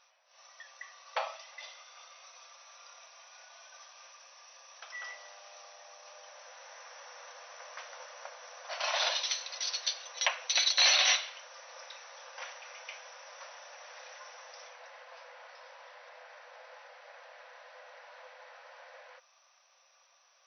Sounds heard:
cutlery dishes, microwave, running water